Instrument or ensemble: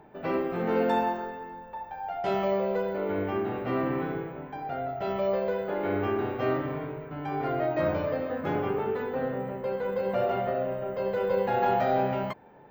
solo piano